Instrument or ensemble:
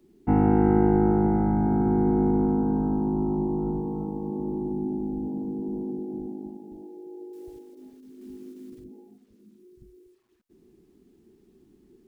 harpsichord